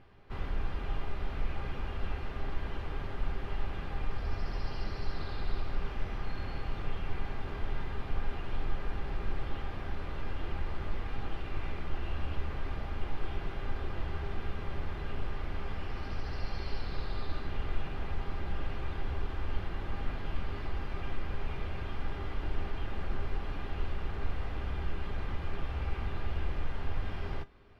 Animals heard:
American Robin, Black-throated Green Warbler, Pine Warbler